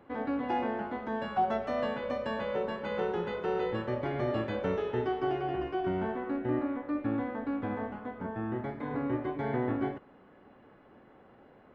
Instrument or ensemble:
solo piano